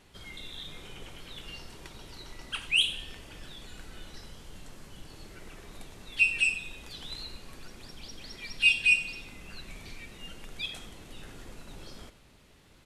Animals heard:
Apapane, Hawaii Amakihi, Iiwi